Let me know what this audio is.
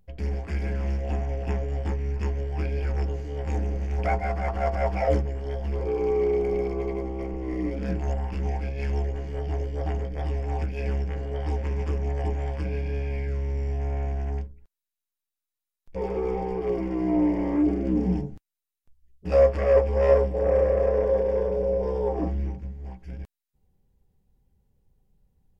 didg 4 sample
didgeridoo, australian, didjeridoo